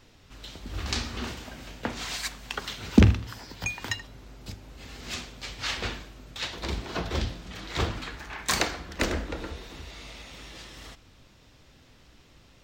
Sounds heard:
cutlery dishes, keyboard typing, window open close